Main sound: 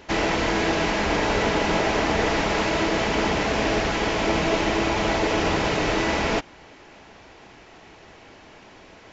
fan